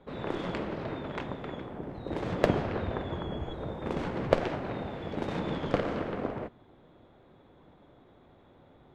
New Years Eve Oslo 2008:9
Fireworks "New Years Eve" Silence 4.33
2009, a, eve, h4, made, new, recorder, recording, year, zoom